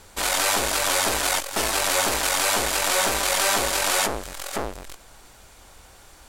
Kick Of Satan